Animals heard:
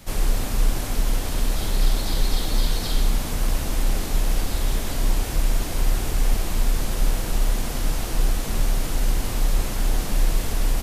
Ovenbird, Purple Finch